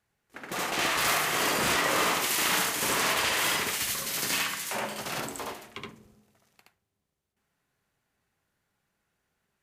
phased multistricken crash
I don't like this version. It doesn't have enough bass. I created it because some nationalist who doesn't recognize the unique identity and sentience of individuals couldn't resample it in standard Hz properties.